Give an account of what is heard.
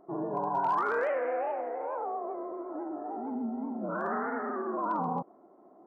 This sample is part of the "Space Machine" sample pack. 2 minutes of pure ambient deep space atmosphere. Pure weirdness from very low till high.